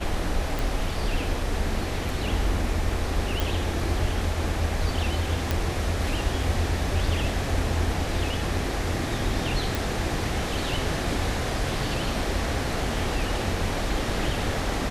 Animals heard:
Red-eyed Vireo